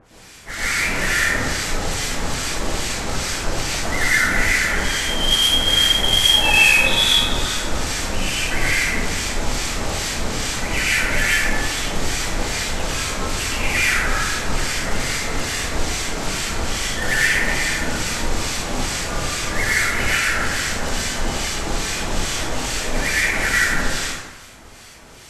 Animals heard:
Black-throated Green Warbler, Red-eyed Vireo, Wood Thrush